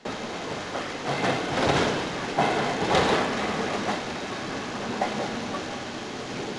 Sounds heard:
train, rail transport, vehicle